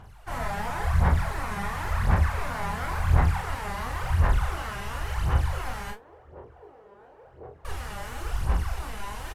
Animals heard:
Northern Flicker